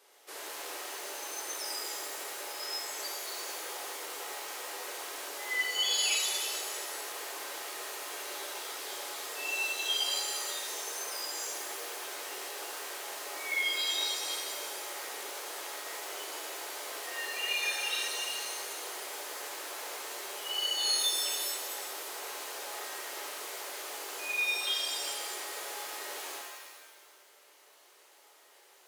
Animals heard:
Black-and-white Warbler, Black-throated Green Warbler, Hermit Thrush, Ovenbird